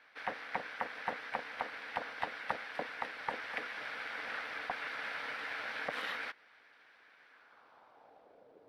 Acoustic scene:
kitchen